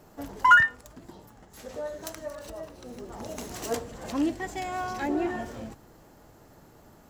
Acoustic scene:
crowded indoor